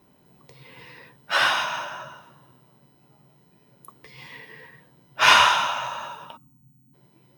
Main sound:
sigh